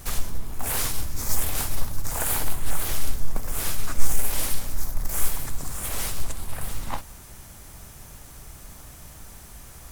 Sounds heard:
crumpling and crinkling